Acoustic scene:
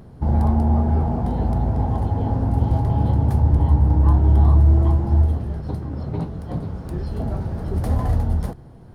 bus